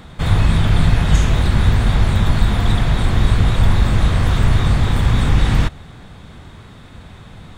A typical backyard in South City St. Louis.